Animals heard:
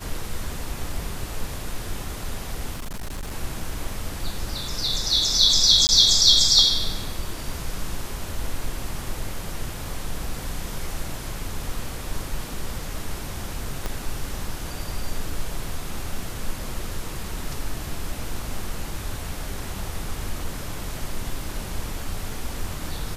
Black-throated Green Warbler, Ovenbird